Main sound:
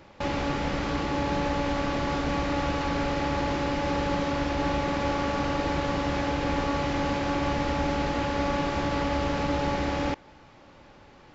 fan